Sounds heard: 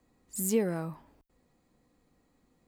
female speech and woman speaking, speech, human voice